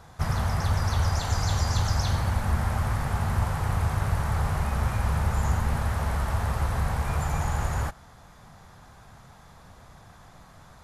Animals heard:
Black-capped Chickadee, Ovenbird, Tufted Titmouse